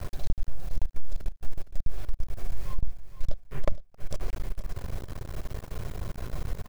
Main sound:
mosquito